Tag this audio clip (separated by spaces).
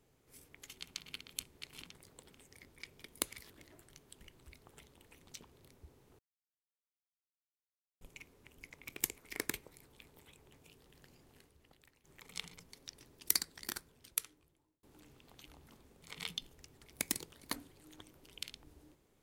cat animal catfood eating dry